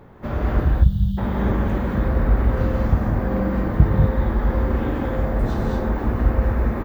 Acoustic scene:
residential area